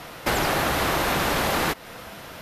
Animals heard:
White-crowned Sparrow